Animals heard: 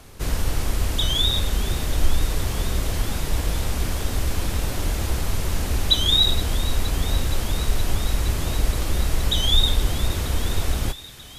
Yellow-bellied Flycatcher